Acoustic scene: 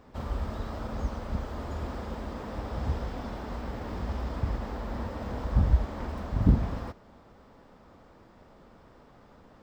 residential area